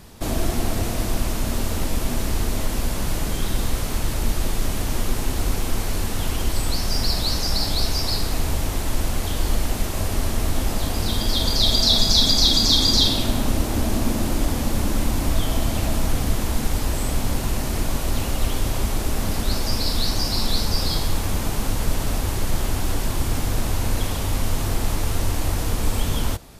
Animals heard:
Blue-headed Vireo, Common Yellowthroat, Ovenbird